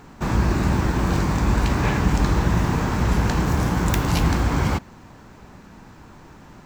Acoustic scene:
residential area